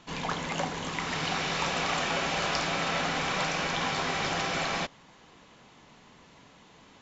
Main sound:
pump